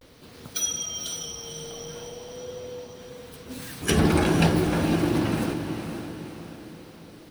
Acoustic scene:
elevator